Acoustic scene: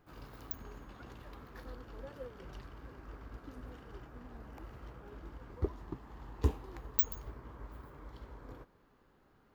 park